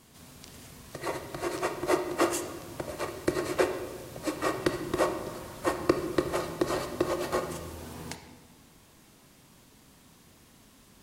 Writing-with-Pen
Just writing on a piece of paper with a biro pen.
paper, pen, scribble, write, writing